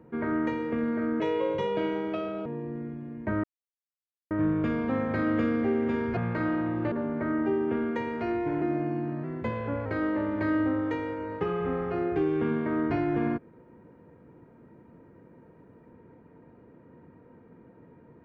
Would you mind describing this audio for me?
Emotional Piano 009 (D# - 120)
Emotional Piano 009 Key: D# - BPM: 120
Loop, Piano